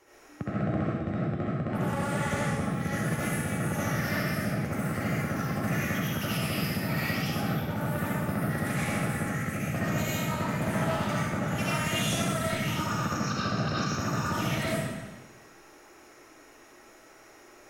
novasound200beedances
You listen to what is called a bee dance. When a bee has found flowers that hold abundantly of nectar, it returns to the bee hut with good news. The lucky bee starts dancing i.e. takes small steps and vibrates the wings. The other workers hear the noise and want to know what the cousin got to tell. By touching the Messenger with their antennas and listening to the vibrational 'song' they get information so detailed that they can fly kilometer or two and land exactly where the first be had done the discovery. The taping illustrates the stepping bee dance and the babbling illustrates the transfer of data.
dance, bees, Buzz, vibrate